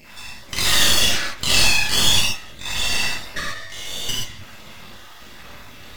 Black Cockatoo (Calyptorhynchus banksii)
Several sounds of a black cockatoo. Recorded with mobile phone.